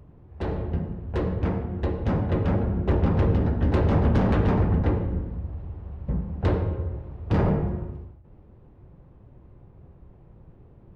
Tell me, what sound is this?
RICHARD Arnaud 2014 2015 CadenasFermé
HOW I DID IT?
A record sound of a lock on a metal door.
Effects : speed (-40%) ; hight-pitched (-11,5) ; low-pitched (+3,4) ; fade in ; fade out ; reverb.
DESCRIPTION
// Typologie (Cf. Pierre Schaeffer) :
X (continu complexe) + X'' (itération complexe)
// Morphologie (Cf. Pierre Schaeffer) :
1- Masse:
Son canelé
2- Timbre harmonique:
profond, sec, métallique
3- Grain:
Rugueux
4- Allure:
Pas de vibrato
5- Dynamique :
Attaque violente
6- Profil mélodique:
Variation scalaire
7- Profil de masse
Site : impulsions du cadenas de manière aléatoires sur un fond de bruit ambiant urbain.
close, lock-up, door